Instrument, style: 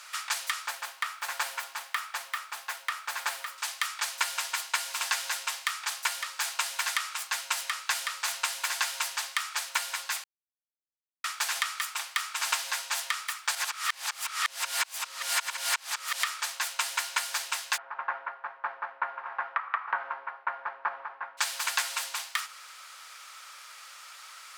drum kit, latin